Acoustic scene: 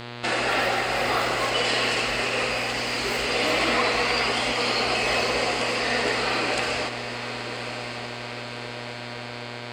subway station